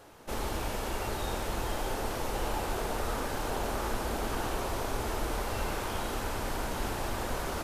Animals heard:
Hermit Thrush